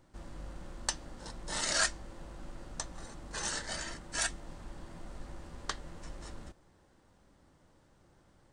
Make by rubbing two rusty hooks together that I found under me house.